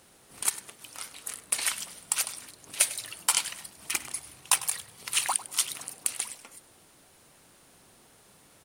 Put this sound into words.
Walking on a wet surface
Walking on a watery surface or mud.
legs, liquid, mud, shoes, walk, walking, Water, wet